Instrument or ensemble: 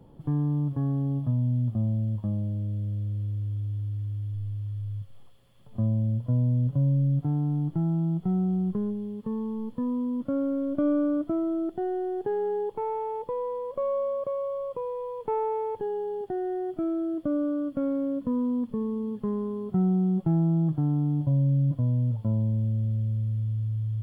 electric guitar